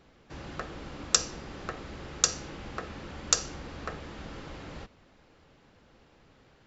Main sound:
valve